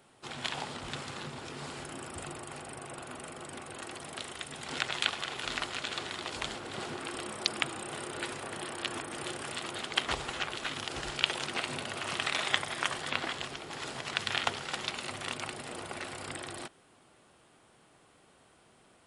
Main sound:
bicycle